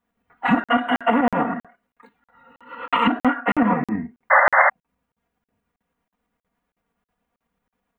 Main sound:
throat clearing